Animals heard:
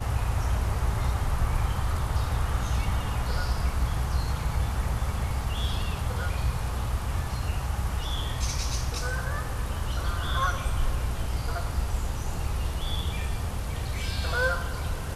Canada Goose, Gray Catbird, Veery